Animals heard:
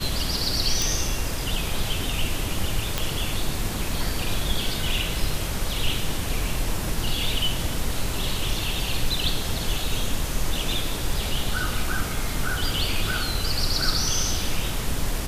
American Crow, Black-and-white Warbler, Black-throated Blue Warbler, Eastern Wood pewee, Red-eyed Vireo, Wood Thrush